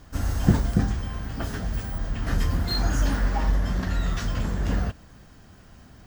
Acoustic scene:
bus